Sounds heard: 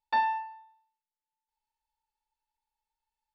piano, keyboard (musical), musical instrument, music